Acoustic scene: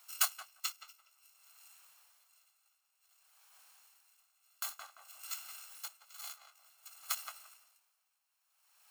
elevator